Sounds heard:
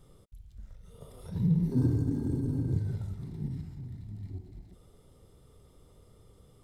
wild animals, animal